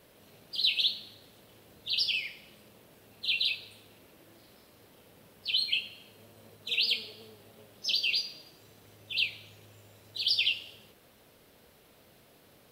The red-eyed vireo (Vireo olivaceus) is a small American songbird, 13–14 cm (5.1–5.5 in) in length. It is somewhat warbler-like but not closely related to the New World warblers (Parulidae). Common across its vast range, this species is not considered threatened by the IUCN.